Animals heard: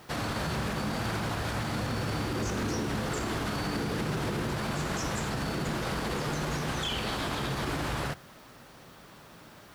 Boat-billed Flycatcher, Rufous-capped Warbler